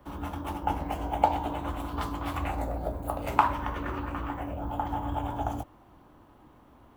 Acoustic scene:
restroom